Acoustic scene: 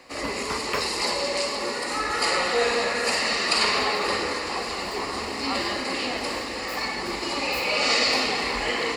subway station